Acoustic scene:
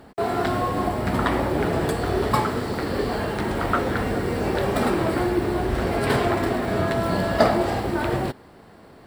restaurant